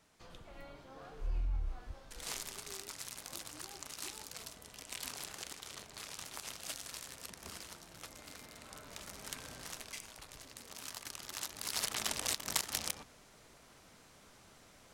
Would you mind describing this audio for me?
Some rustling of plastic packing in a shop.